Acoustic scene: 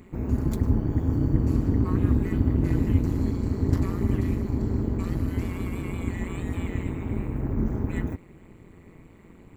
car